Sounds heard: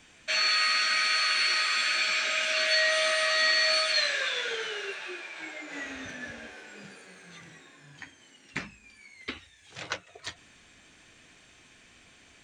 vacuum cleaner